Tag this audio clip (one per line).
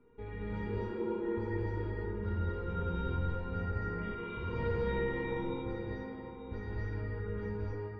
Experimental
Loop